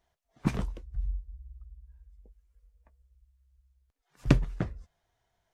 body falling down
some falldowns of a human or heavy thing on the floor of a room. the last one includes a squeaky noise.
body, fall-down, falling, floor, hit, kill, stumble, trip